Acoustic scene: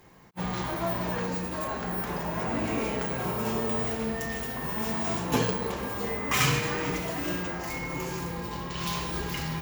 cafe